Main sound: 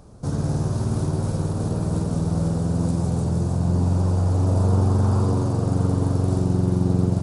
lawn mower